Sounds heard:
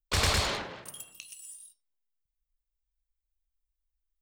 gunshot and gunfire, explosion